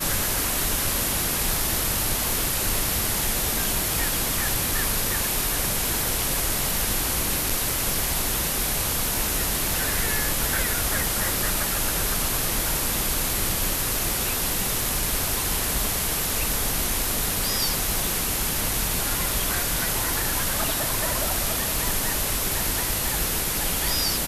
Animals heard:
California Quail, Erckel's Francolin, Hawaii Amakihi, Wild Turkey